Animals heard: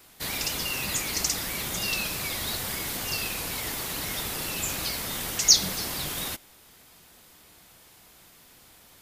Variable Sunbird